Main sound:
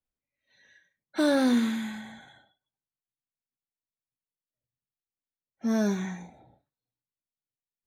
sigh